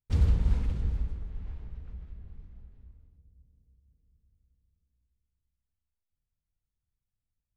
Big Structure Collision Heard from Inside
Big and deep impact of a massive structure heard from inside, smaller and closer elements can be heard trough the collision. The source of this recording comes from a rough landing of a big plane, inside there were a lot of metallic boxes.
structure, big, huge, collapse, impact, vehicle, metal, unearthly, collision, crash, gigantic, far, massive, interior, plane, metallic, thud, distant, accident, machine